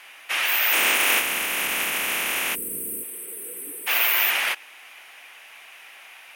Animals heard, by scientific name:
Roeseliana roeselii